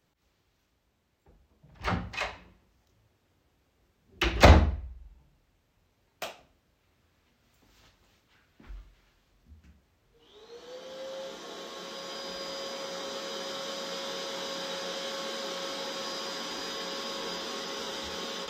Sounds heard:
door open close, footsteps, light switch, vacuum cleaner